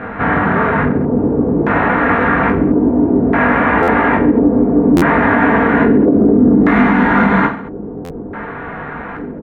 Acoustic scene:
street